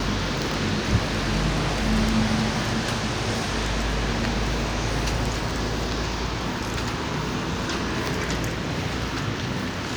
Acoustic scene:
residential area